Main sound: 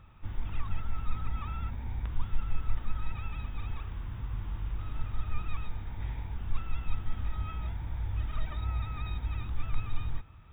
mosquito